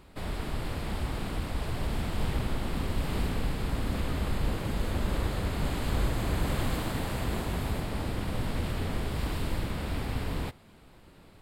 porto 22-05-14 waves during a storm, wind on sand beach
Breaking waves in a stormy day with wind, sand beach